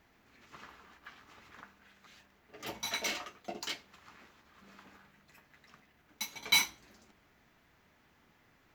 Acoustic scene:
kitchen